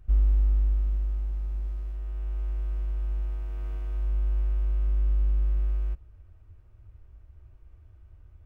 Live record of noise and hum from my computer. Recorded EMI radiation...